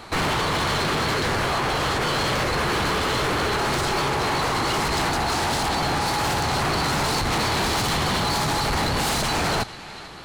walkingcritter roadnoise
ambient, field-recording, road, walking